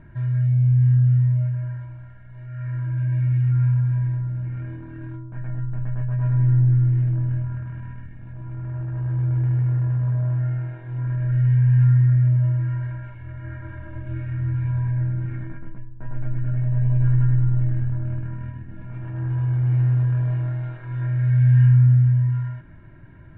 Rugoso LA 3
bohemia glass glasses wine flute violin jangle tinkle clank cling clang clink chink ring
bohemia, chink, clang, clank, cling, clink, flute, glass, glasses, jangle, ring, tinkle, violin, wine